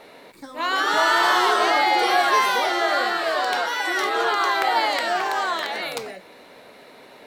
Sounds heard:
crowd, human group actions